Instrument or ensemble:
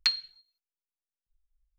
xylophone